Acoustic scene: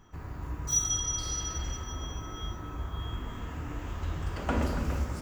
elevator